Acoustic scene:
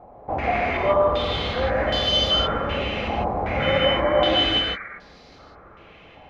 subway station